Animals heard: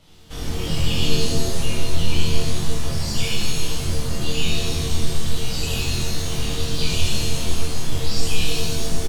Hermit Thrush, Ovenbird, Red-eyed Vireo